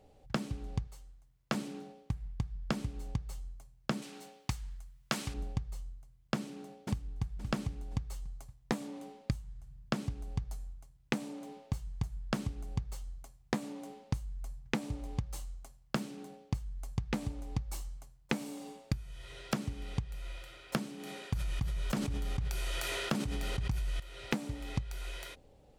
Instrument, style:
drum kit, funk